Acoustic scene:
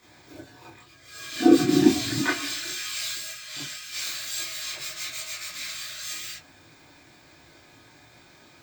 kitchen